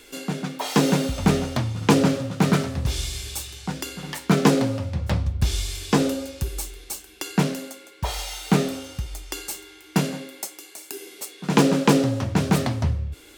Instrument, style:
drum kit, rock